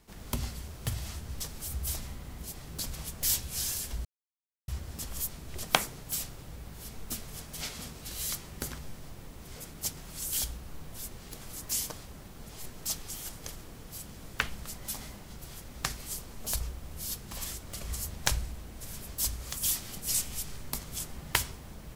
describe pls
ceramic 01b barefeet shuffle tap
Shuffling on ceramic tiles: bare feet. Recorded with a ZOOM H2 in a bathroom of a house, normalized with Audacity.
footsteps, footstep, steps